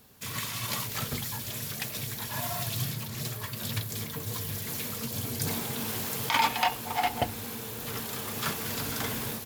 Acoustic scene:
kitchen